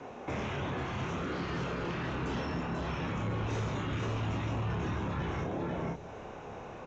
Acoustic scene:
cafe